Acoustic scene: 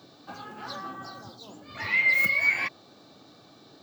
residential area